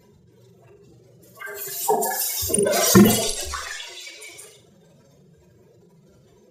Christmas falling over
This is a sound where a tree falls over, and the christmas balls break.
christmas, fall, over, tree